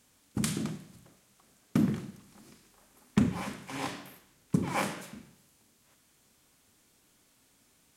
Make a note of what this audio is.
20190101 wooden.floor.slow.walking
Slow, boot footsteps on wooden floor. EM172 Matched Stereo Pair (Clippy XLR, by FEL Communications Ltd) into Sound Devices Mixpre-3 with autolimiters off.
creaking, wooden, footsteps, stairs, walk, floor, field-recording